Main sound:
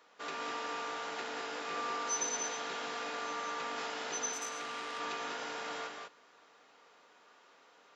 slide rail